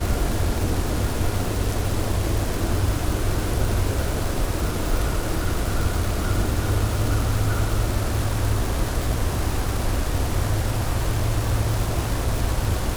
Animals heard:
American Crow